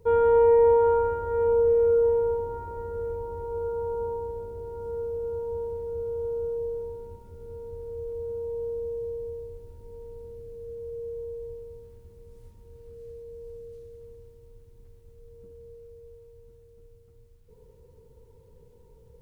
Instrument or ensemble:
grand piano